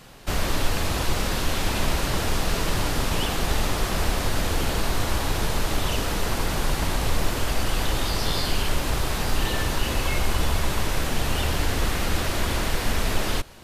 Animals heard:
Hermit Thrush, Mourning Warbler, Red-eyed Vireo